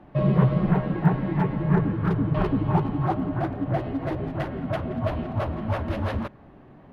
Trippy Drone 2 (Loudness warning)
Made for sampling.
Stretching sounds I've made so far to insanity. Some spots are kind of loud and crackle a bit so mind you're ears.
๐Ÿ…ต๐Ÿ† ๐Ÿ…ด๐Ÿ…ด๐Ÿ†‚๐Ÿ…พ๐Ÿ†„๐Ÿ…ฝ๐Ÿ…ณ.๐Ÿ…พ๐Ÿ† ๐Ÿ…ถ
Drone, Ghost, Horror, paranormal, scared, Scary, Suspense, thrill, Thriller, zombie, zombies